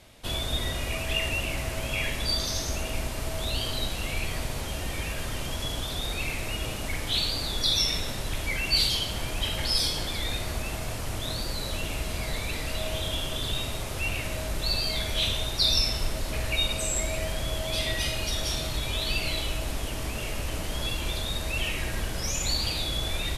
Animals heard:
Eastern Wood-Pewee, Gray Catbird, Great Crested Flycatcher, Veery